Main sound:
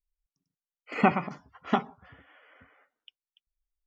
laughter